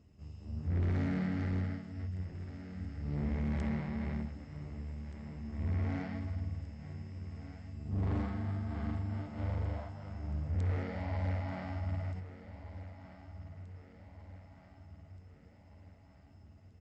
Mouth-organ1
Moth-organ is a forgotten instrument. Sad, because it's amasingly useful, and a professional (which I am not)can create many interesting variations. I play only three tones, but listen, it's a cool little thing.I used the best available: Hohner 'Rheingold'.
modulation, mouth-organ, music